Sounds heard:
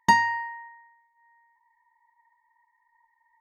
acoustic guitar, guitar, plucked string instrument, musical instrument, music